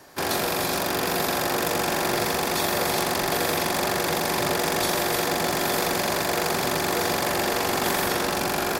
15 - Projector working
16mm projector working - Brand: Eiki
Proyector de 16mm en funcionamiento - Marca: Eiki